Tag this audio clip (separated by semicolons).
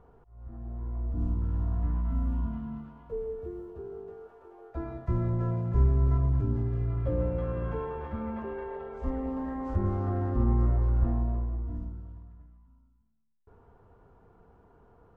loop; beep; track; loops; sound; song; beat; music; Manipulated; created; dance; electronic; bop; electronica; Sample